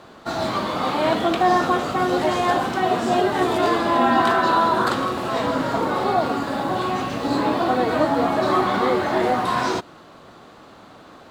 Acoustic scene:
crowded indoor